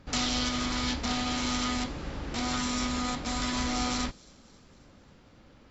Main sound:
slide rail